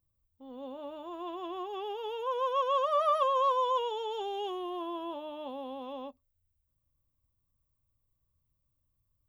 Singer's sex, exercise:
female, scales